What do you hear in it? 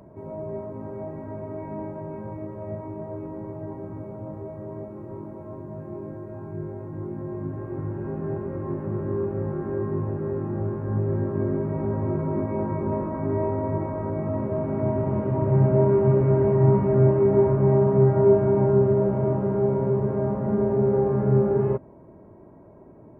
Elementary Wave 11v2
Remix of the original, has been five years since I uploaded the original so consider this a 5 year anniversary. So thanks everyone for the love/ comments and support. Appreciate all of you and hope to keep going on.
Slightly slowed down, reverbed & delayed moar, louder and looped twice.
Original.
Same version with two other sounds added.
This sound or sounds was created through the help of VST's, time shifting, parametric EQ, cutting, sampling, layering and many other methods of sound manipulation.
6, ambiance, ambient, basic, Dreamscape, echo, editing, effects, Elementary, generated, loading, loops, music, reverb, sampling, screen, shifting, sounds, synth, time, vsts, wave